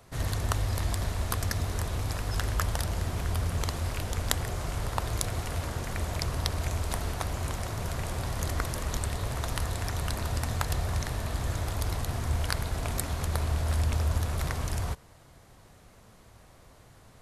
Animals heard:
Northern Cardinal